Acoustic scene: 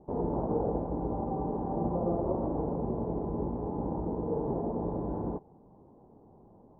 subway station